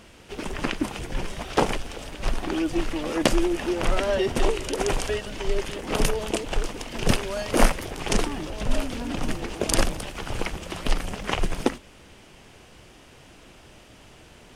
Recorded onto a minidisc at a protest to save Anvil hill in Australia from more mining endevours. Group of 5 walking to make a human sign that says "save Anvil Hill." Features some talking.